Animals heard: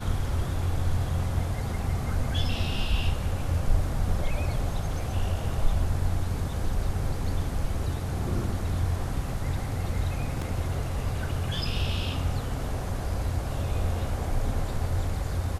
Red-winged Blackbird, White-breasted Nuthatch, unidentified bird